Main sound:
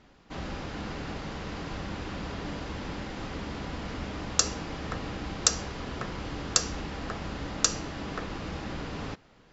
valve